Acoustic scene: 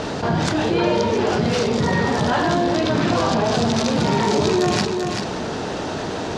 crowded indoor